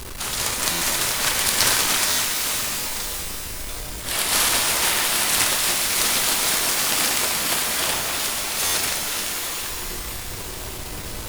Rustling Packing Paper
Rustling around and crushing packing paper.